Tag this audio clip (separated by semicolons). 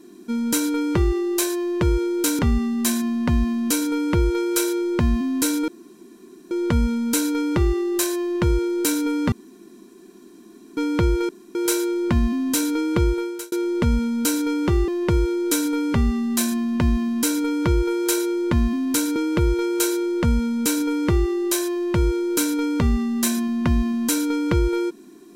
cheap; flash; game; games; gra; looping; music; muzyka; tune